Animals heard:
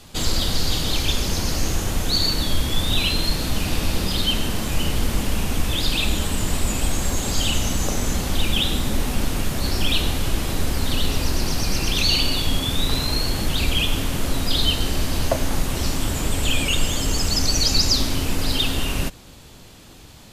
Black-and-white Warbler, Black-throated Blue Warbler, Chestnut-sided Warbler, Eastern Wood pewee, Ovenbird, Red-eyed Vireo